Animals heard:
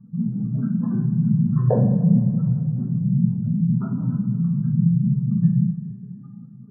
Scarlet Tanager, Winter Wren